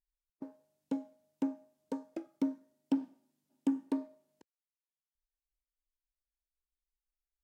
JV bongo loops for ya 1!
Recorded with various dynamic mic (mostly 421 and sm58 with no head basket)
samples, tribal, Unorthodox, loops, bongo, congatronics